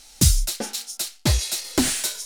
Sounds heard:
drum kit, percussion, musical instrument, music